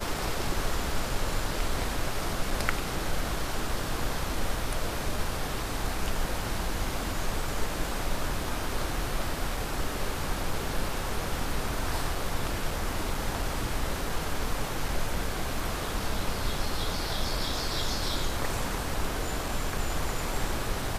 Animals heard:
Blackburnian Warbler, Golden-crowned Kinglet, Ovenbird